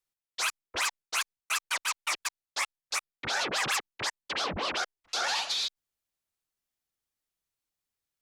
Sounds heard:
scratching (performance technique), musical instrument, music